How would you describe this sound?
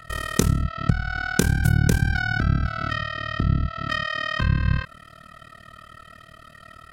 Desert background music
Background music I made for a game a few years ago, sadly it never got released so I decided to share it with everyone here!
This one was supposed to be used for a desert level.
Please show my name in the credits if you use my music.
And send me a message and link I'm excited to see what you used it for!